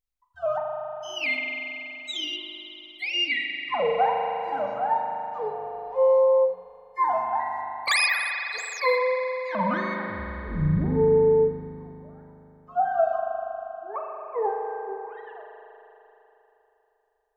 Robot sound fx.
strange, machine, digital, Robot, electronics, noise, electronic, wall-e, sci-fi, mechanical, sound-design, future, fx, weird, artificial